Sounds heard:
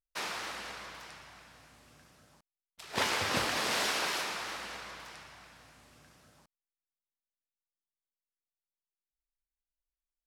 water